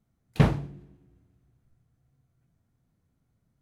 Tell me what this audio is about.
BASS DRUM 2 1-2
bass, drum, kit